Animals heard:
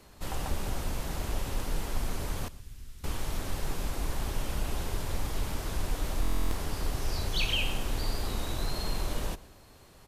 Black-throated Blue Warbler, Blue-headed Vireo, Eastern Wood pewee, Ovenbird